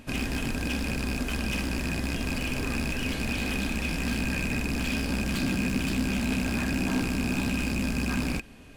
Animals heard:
American Robin, Common Grackle